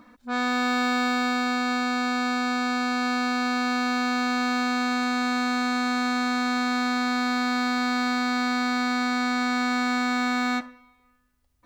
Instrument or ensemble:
accordion